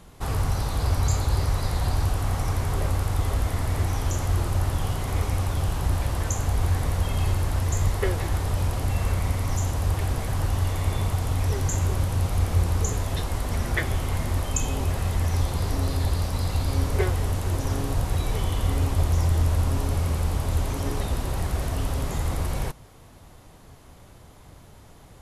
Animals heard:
Northern Cardinal, Wood Thrush